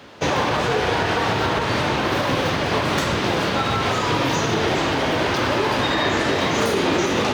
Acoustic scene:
subway station